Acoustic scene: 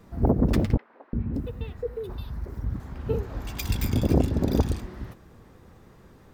residential area